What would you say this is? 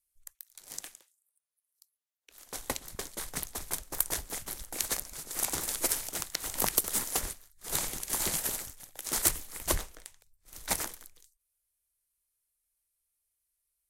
recorded with Olympus DM-550, walking on pieces of bark with shoes